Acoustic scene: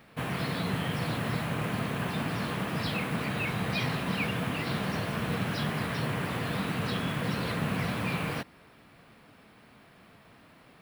park